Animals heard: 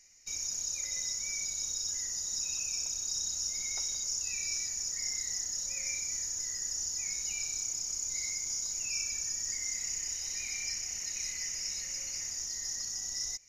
Goeldi's Antbird, Gray-fronted Dove, Hauxwell's Thrush, Plumbeous Antbird, Plumbeous Pigeon, Rufous-fronted Antthrush